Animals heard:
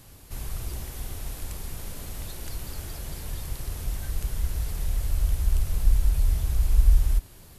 Hawaii Amakihi